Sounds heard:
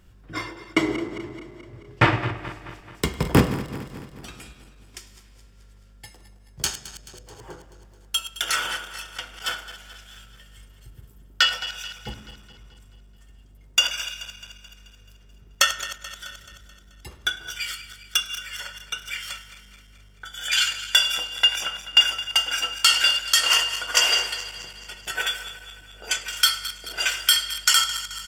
cutlery dishes, wardrobe drawer open close